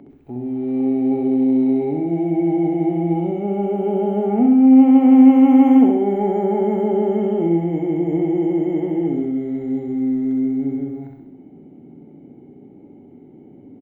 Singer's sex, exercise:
male, arpeggios